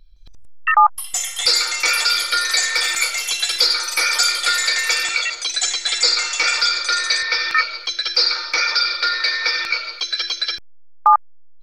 Garage Percussion Loops
Several loops and cuts from a recording of me making noise in my garage. Here's an idea of what's in my garage: For the percussion section of my garage orchestra, I have two of those really old-fashion metal garbage cans, with lids (together they make excellent drums;), about 10 steak skewers - which are fun to drop on the trashcan lids - , yard sticks and brooms. For the woodwinds, PVC pipes, a few short metal pipes. For the strings I have some cables to tie up then pluck, scrape and hit. That's about all... :)
noisy, industrial, lo-fi, percussive, loop, drums